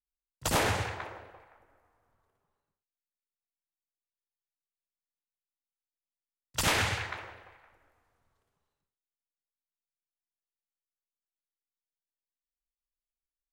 Gun shots
Differences between samples:
First have have different timing is the slider before the bang.
The next have varying bits of decay.
The rest have different frequencies emphasized. These were originally created with the idea of using them for a mobile game, so I wasn't sure which frequencies would translate best to small mobile speakers.